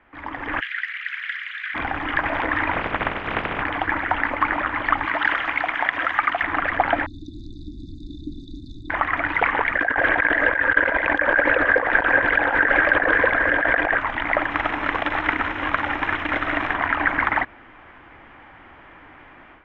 Using advanced audio techniques and some clever audio manipulation I created this great water flow with two channels that blend to create a fantastic creek flow sound.